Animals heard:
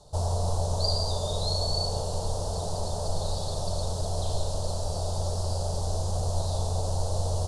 Blue-headed Vireo, Eastern Wood pewee, Ovenbird